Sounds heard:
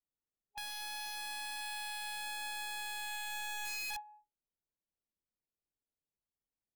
wind instrument and woodwind instrument, musical instrument, music